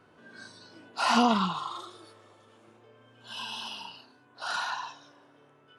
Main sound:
sigh